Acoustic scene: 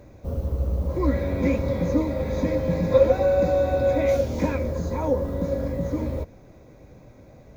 car